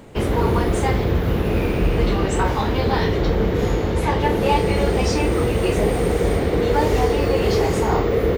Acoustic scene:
subway